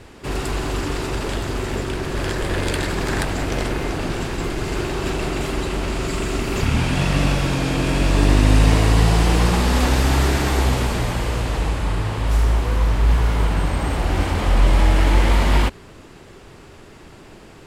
A London Double-decker arriving to a bus stop, stepping on board, validating Oyster card. Lower deck - bus driving between stops, doors opening/closing etc, medium crowd chatter. Going to higher deck, driving a few stops - very light chatter in the background. Eventually getting off bus.